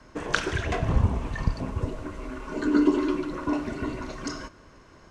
Kitchen-Sink-Drain-8
This is a stereo recording of me draining my kitchen sink. It was recorded with my Rockband USB Stereo Microphone. It was edited and perfected in Goldwave v5.55. The ending is intense in this audio clip! I filled my sink about half full (it is a double, stainless steel sink), and I pulled the stopper from the sink, and about 5-10 seconds later, a vortex showed up, and there was some pretty good action going on! Loud and proud...just the way I like it! Enjoy!
sink, glub, plughole